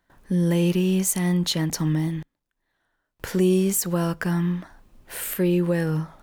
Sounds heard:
female speech and woman speaking, speech, human voice